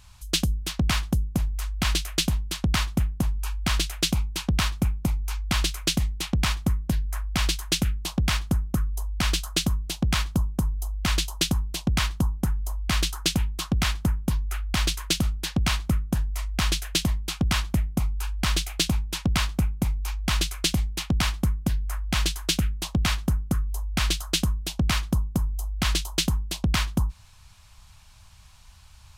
130bpm 808 breakloop LFO
Standard 808 kit with individual compression. LFO effects applied to the claps so the echoes move around the EQ frequencies. Loops perfectly at 130bpm, hope you enjoy.
130-bpm, 808, bass, beat, break, breakbeat, clun, dance, drum, drums, hard, lfo, loop, looper, percussion-loop, sequence, sub, techno, trance